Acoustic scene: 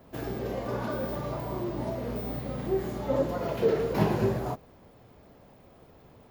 cafe